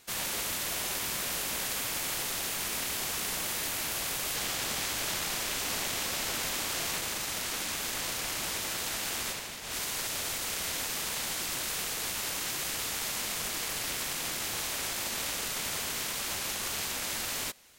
HARSH NOISE improv
⚠️⚠️⚠️ Warning: LOUD noise music! (I already turned it down 8dB, but still be aware, it's still loud)
This is an improvisation made with a lot of Ableton Effects.